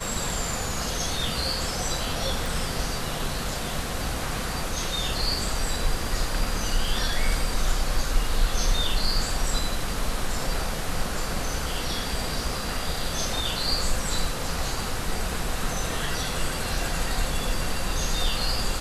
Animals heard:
Orange-billed Nightingale-Thrush